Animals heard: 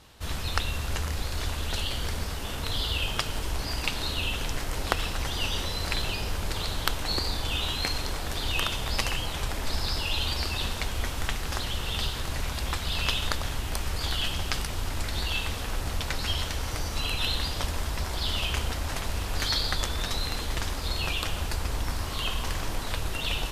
Black-throated Green Warbler, Eastern Wood pewee, Red-eyed Vireo